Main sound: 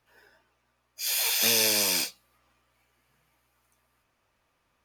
sniff